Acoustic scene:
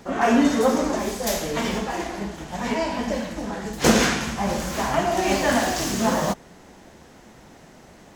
crowded indoor